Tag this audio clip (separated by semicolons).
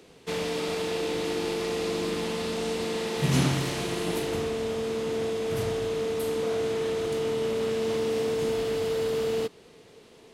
industrial; processing; plastic